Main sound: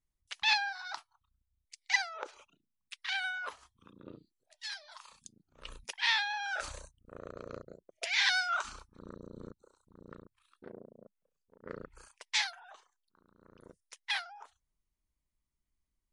cat meow